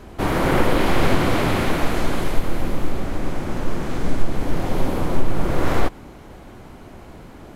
wind and sea 02
The noise of the wind and the Baltic Sea.
The record was not edited in soft.
Baltic, sea, weather